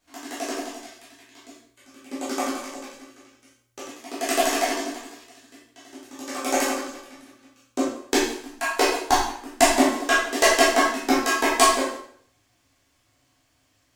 Bongo track 120 BPM solo
Here's a bongo track I performed and recorded that was used in an ethnic style tribal track. You can drop this on the timeline at 120 BPM. It's an 8th note triplet feel in 4/4 time and it will line right up. Plenty of good stuff to pull from here. Enjoy!